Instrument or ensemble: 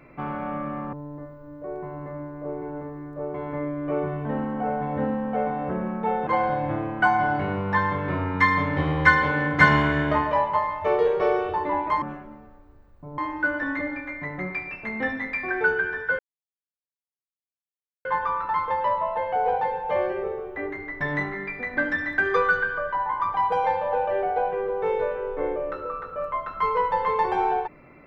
solo piano